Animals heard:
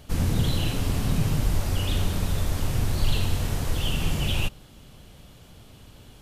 Red-eyed Vireo, Scarlet Tanager